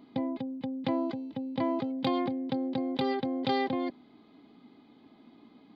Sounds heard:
electric guitar, guitar, plucked string instrument, musical instrument, music